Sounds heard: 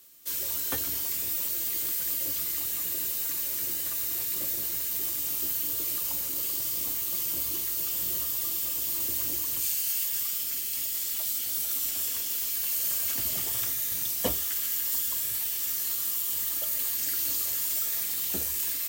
cutlery dishes, running water